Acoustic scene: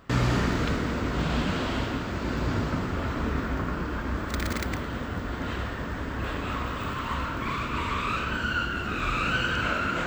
residential area